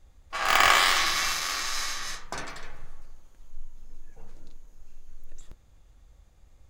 portress recorded on octava